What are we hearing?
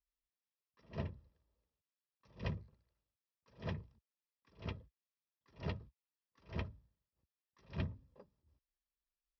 Volkswagen Golf II 1.6 Diesel Foley Door Damaged Close Mono
This sound effect was recorded with high quality sound equipment and comes from a sound library called Volkswagen Golf II 1.6 Diesel which is pack of 84 high quality audio files with a total length of 152 minutes. In this library you'll find various engine sounds recorded onboard and from exterior perspectives, along with foley and other sound effects.
vehicle, foley, diesel, close, golf, door